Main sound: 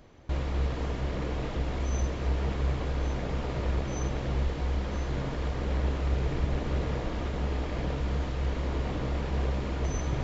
fan